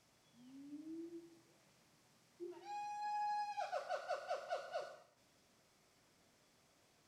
Groups of Siamangs and Lar Gibbons calling to each other from separate islands, with a waterfall in the background. This was recorded closer to the island where the Lar Gibbons were. Recorded with a Zoom H2.